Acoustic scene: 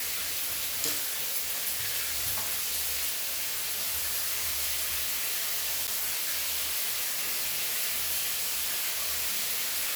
restroom